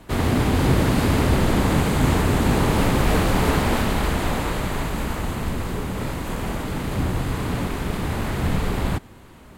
porto 19-05-14 quiet to moderate waves on rock beach
Quiet day, close recording of the breaking waves on the rocks
breaking, waves